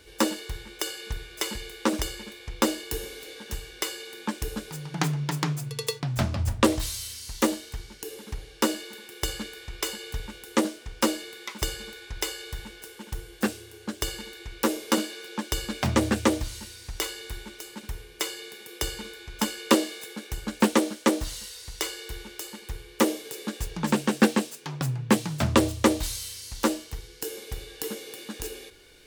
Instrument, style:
drum kit, funk